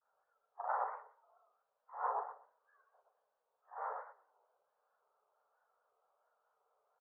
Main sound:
sniff